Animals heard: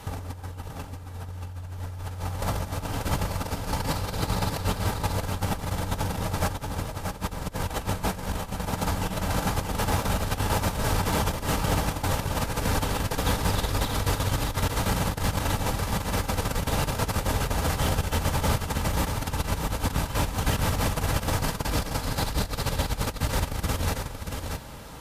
Ovenbird, Pine Warbler, Red-eyed Vireo